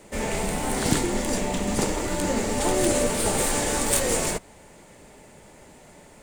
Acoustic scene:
crowded indoor